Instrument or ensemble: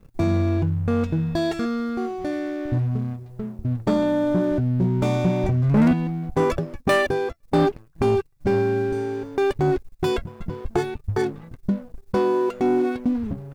acoustic guitar